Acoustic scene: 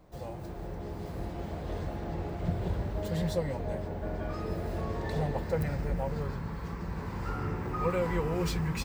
car